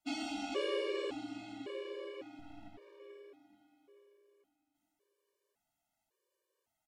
ZildjianKCustom20MediumRideCymbalWash
Zildjian K Custom 20 Inch Medium ride cymbal sampled using stereo PZM overhead mics. The bow and wash samples are meant to be layered to provide different velocity strokes.